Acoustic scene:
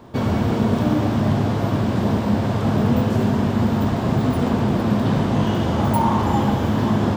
subway station